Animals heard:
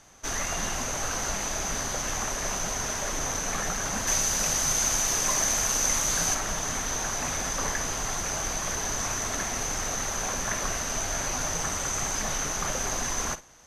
Melodious Blackbird